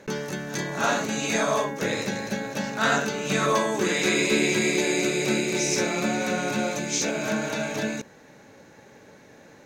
XEX Mixdown
A collection of samples/loops intended for personal and commercial music production. For use
All compositions where written and performed by
Chris S. Bacon on Home Sick Recordings. Take things, shake things, make things.
Indie-folk, whistle, drum-beat, looping, loops, sounds, original-music, indie, bass, drums, harmony, free, piano, acapella, rock, samples, voice, vocal-loops, beat, acoustic-guitar, guitar, synth, melody